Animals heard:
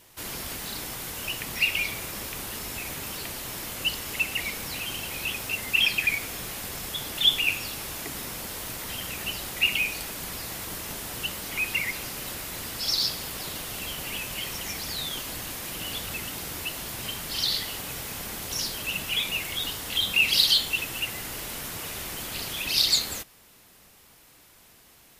Brimstone Canary, Common Bulbul